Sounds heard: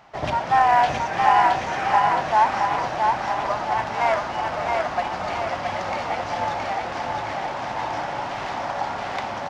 conversation, speech, human voice